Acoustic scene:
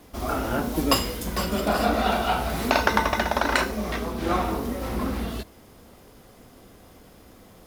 restaurant